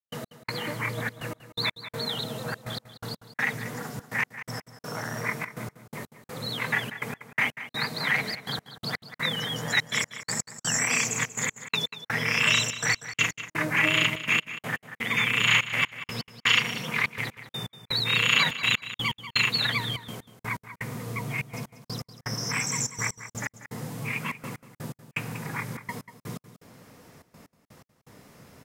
20060326.marshes.morningchorus.02
marsh ambiance in the morning, including frog croaks, several species of birds singing (serins, coots, crested larks, etc) and insects. Filtered and amplified. Rode NT4> FelMicbooster>iRiverH120(rockbox) / ambiente de marisma por la mañana con croar de ranas, and diversas especies de pajaros (verdecillos, fochas, cogujadas...) Filtrado y amplificado